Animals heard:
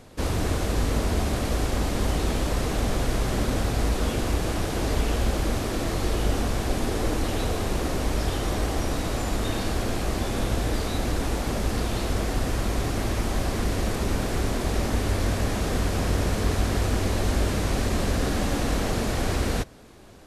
Song Sparrow